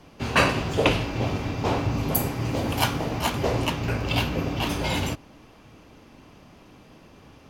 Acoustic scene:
restaurant